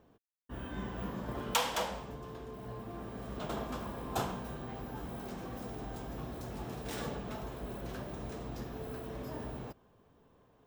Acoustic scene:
cafe